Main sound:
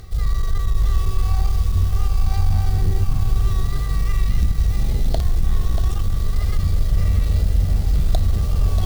mosquito